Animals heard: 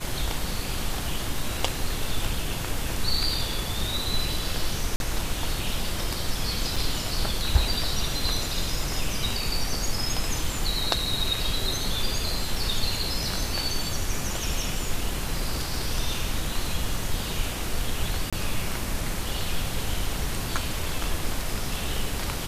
Black-throated Blue Warbler, Eastern Wood pewee, Ovenbird, Red-eyed Vireo, Winter Wren